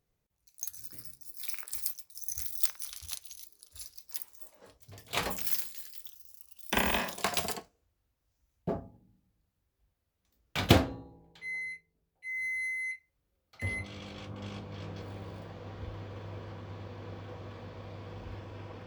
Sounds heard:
footsteps, keychain, microwave